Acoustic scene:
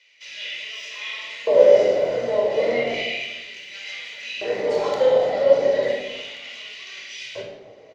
cafe